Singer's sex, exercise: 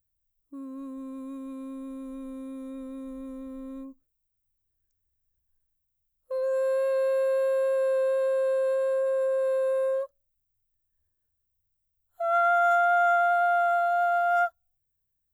female, long tones